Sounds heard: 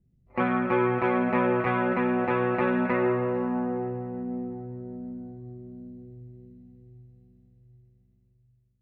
electric guitar, guitar, plucked string instrument, musical instrument, music